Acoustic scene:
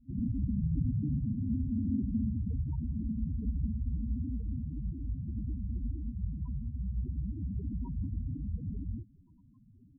street